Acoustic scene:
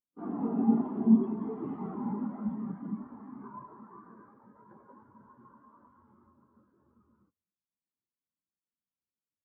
street